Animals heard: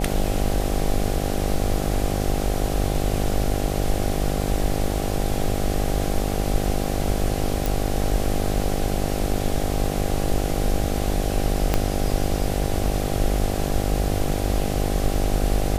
Yellow-rumped Warbler